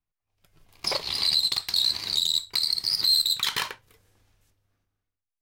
Shivering Sound 10 - Fork on metal
Really unpleasant noises in this pack.
They were made for a study about sounds that creates a shiver.
Not a "psychological" but a physical one.
Interior - Mono recording.
Tascam DAT DA-P1 recorder + AKG SE300B microphones - CK91 capsules (cardioid)